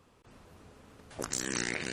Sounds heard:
fart